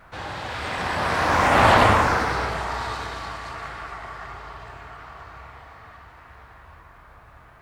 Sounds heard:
vehicle